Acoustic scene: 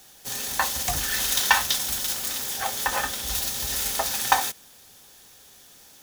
kitchen